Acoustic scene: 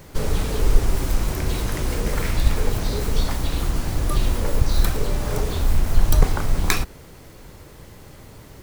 park